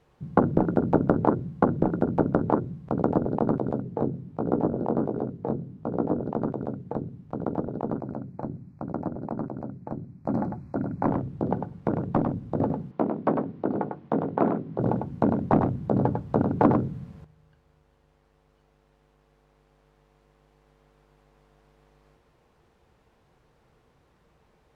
Short rhytms. Drumlike instruments.